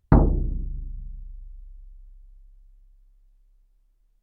Shaman Hand Frame Drum 09
Shaman Hand Frame Drum
Studio Recording
Rode NT1000
AKG C1000s
Clock Audio C 009E-RF Boundary Microphone
Reaper DAW